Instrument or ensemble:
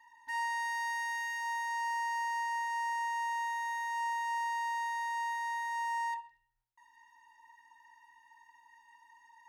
tenor saxophone